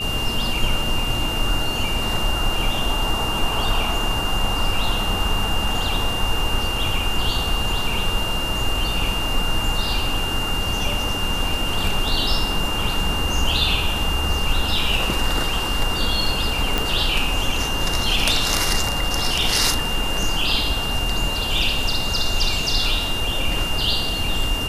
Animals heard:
Black-capped Chickadee, Ovenbird, Red-eyed Vireo